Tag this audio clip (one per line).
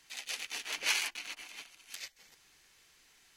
clang
cycle
frottement
metal
metallic
piezo
rattle
steel